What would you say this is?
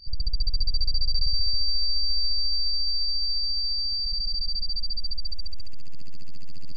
Data Tones
Tones extracted from a video file imported to audacity as Raw Data.
data, raw, drone, artificial, processed, synthetic, tones, ambient